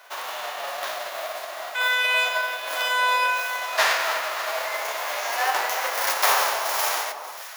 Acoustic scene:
subway station